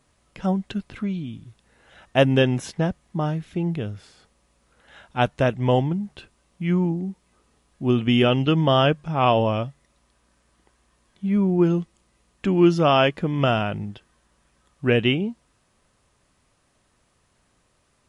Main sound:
speech